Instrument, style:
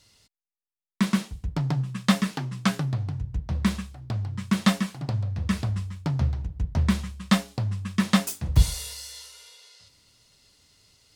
drum kit, pop